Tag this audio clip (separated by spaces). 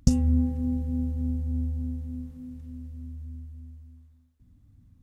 household percussion